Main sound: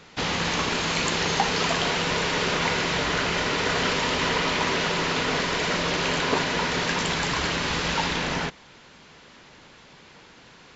pump